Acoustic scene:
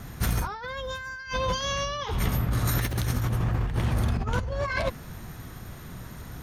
residential area